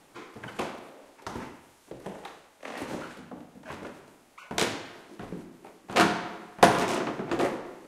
Recording of me walking down a very old wooden staircase and contiue walking through some other rooms with a stone floor and different room sices.